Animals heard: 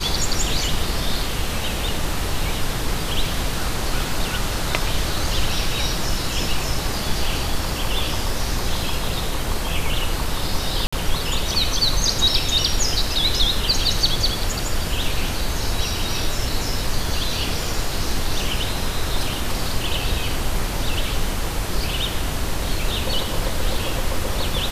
Indigo Bunting, Red-eyed Vireo